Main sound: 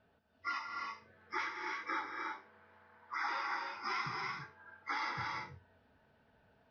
sniff